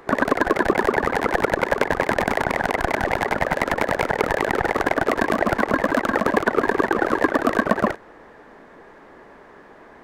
cricket like sound/atmo made with my reaktor ensemble "RmCricket"
ambient, clicks, cricket, glitch, noise, synthetic